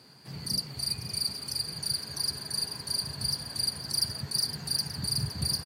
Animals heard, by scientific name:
Gryllus campestris